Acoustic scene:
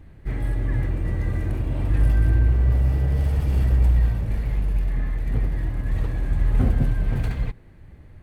bus